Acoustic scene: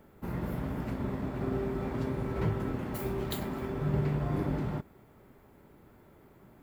cafe